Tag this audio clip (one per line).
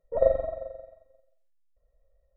audio
beat
effext
fx
game
jungle
pc
sfx
sound
vicces